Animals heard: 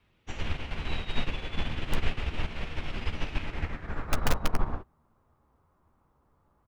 Black-and-white Warbler, Black-capped Chickadee, Black-throated Green Warbler